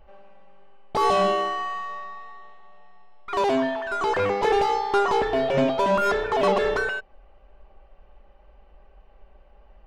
Perky Aalto
Created in the soft synth Aalto as an up tempo finger exercise for the arthritic keyboard player.
Aalto, electric